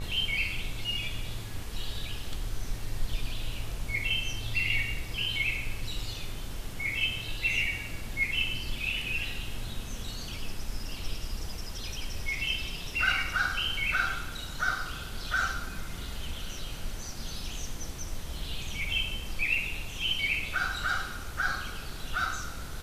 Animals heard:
American Crow, American Robin, Eastern Kingbird, Red-eyed Vireo